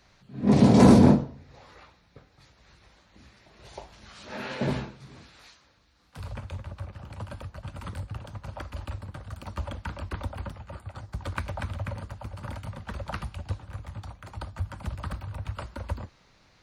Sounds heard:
keyboard typing